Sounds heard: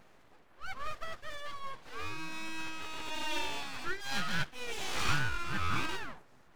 cheering, human group actions